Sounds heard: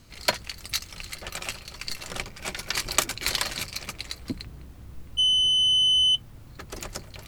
car, motor vehicle (road), vehicle